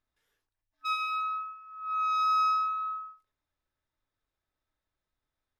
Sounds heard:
wind instrument and woodwind instrument, musical instrument, music